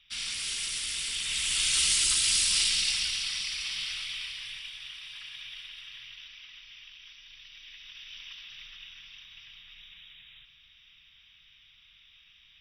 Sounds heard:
frying (food), domestic sounds and home sounds